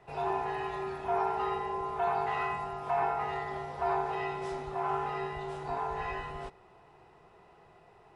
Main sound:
bell